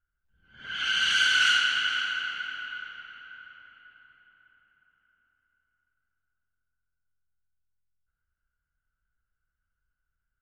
BRAAM-HIGH-3
Entirely made with a synth and post-processing fx.